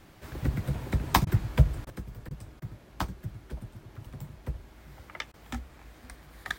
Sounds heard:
keyboard typing